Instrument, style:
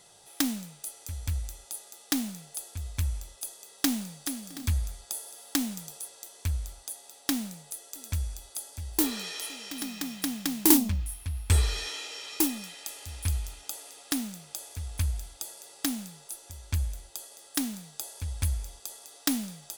drum kit, rock